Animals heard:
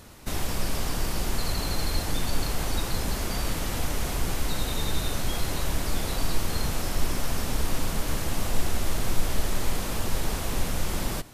Winter Wren